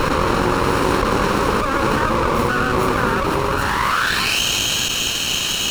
A recording at Vauxhall bus station in london